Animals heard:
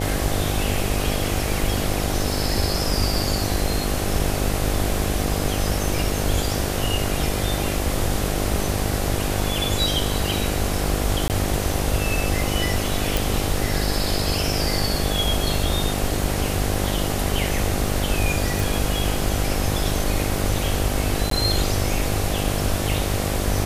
Black-headed Grosbeak, Hermit Thrush, Hermit Warbler, Orange-crowned Warbler, Pacific-slope Flycatcher